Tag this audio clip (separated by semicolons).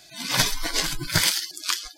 plastic; wrap; bubble; ruffle